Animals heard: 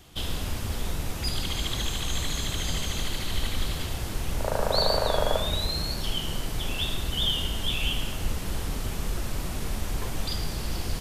Black-and-white Warbler, Eastern Wood pewee, Hairy Woodpecker, Scarlet Tanager